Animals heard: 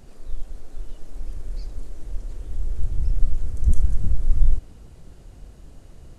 Hawaii Amakihi